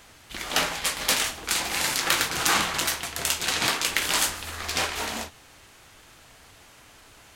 Stereo recording of a cat's food bag being open and then serving